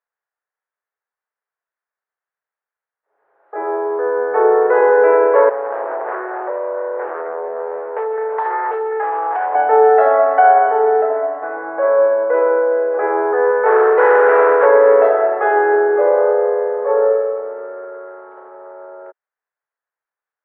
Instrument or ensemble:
solo piano